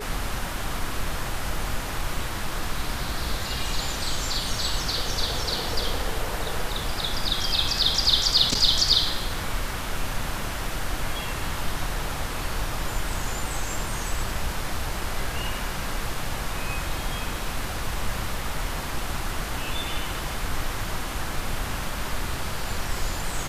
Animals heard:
Blackburnian Warbler, Hermit Thrush, Ovenbird, Wood Thrush